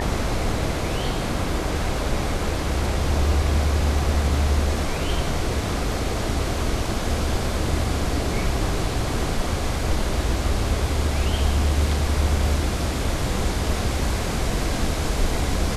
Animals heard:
Great Crested Flycatcher